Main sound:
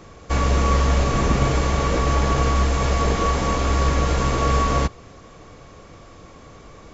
fan